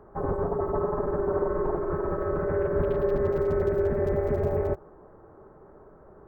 This is an impression of fire. It is created with the Clavia Nord Micro Modular and processed with a Boss SE-50. 'Fire' contains mainly in-harmonic
elements. For this purpose FM-synthesis is used, which represents it's
destructiveness. Is has elements of earth and wind, since both are
needed for 'Fire' to exist. The result is that 'Fire' flares up and fades away.
ambient, competition, elements, fire, impression, soundscape, synthesizer